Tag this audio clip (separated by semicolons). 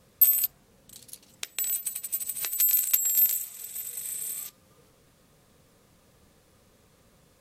coin; dropping; fall